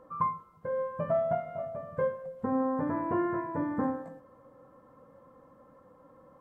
Sample song 3
A school project piano sample!
sample, school, music, song, piano, project